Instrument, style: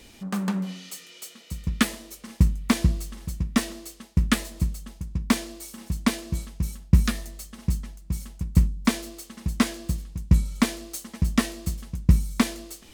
drum kit, rock